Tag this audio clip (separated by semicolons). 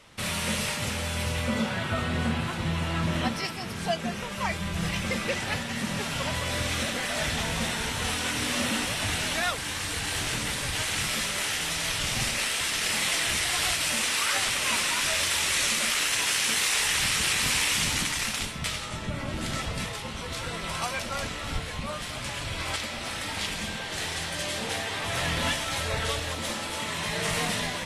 crowds; festival; fireworks; karnavires; malta; performance; poland; poznan; street; theatre